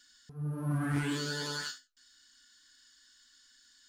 A squiggly short synth lead sample.
Digitally synthesized with LMMS & Audacity.